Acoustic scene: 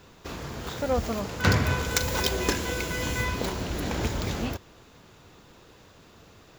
subway station